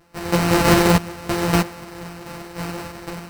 Tokyo - Drum Loop 2
Made from recordings from a drum museum in Tokyo. It's two one bar loops with effects thrown at it. Done in 2009 so I've idea what I did but has resonators, delays, distortion etc and lots of compression. Starts off relatively straight forward, gets dubby. Recorded on a Zoom H4, mixed in Ableton Live. 117bpm